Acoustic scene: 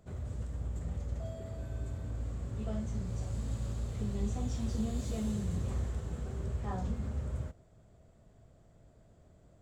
bus